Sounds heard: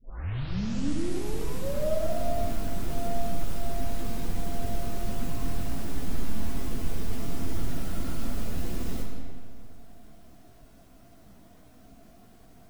piano, keyboard (musical), musical instrument, music